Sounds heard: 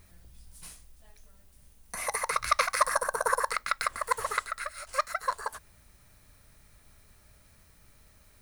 laughter, human voice